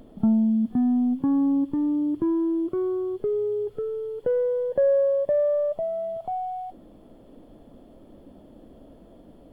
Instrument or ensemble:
electric guitar